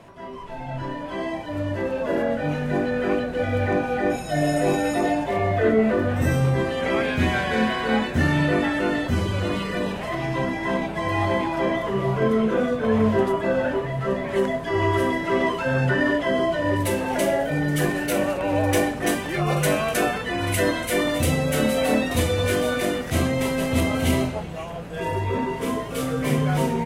Street organ playing an old french popular tune on a handycraft market in Veere, Netherlands. Zoom H4n